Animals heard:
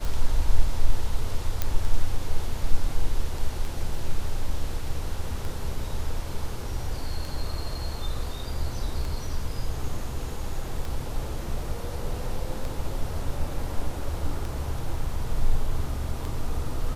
Winter Wren